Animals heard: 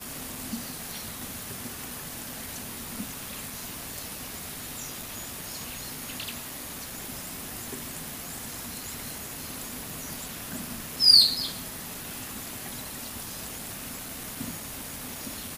Mocking Cliff-Chat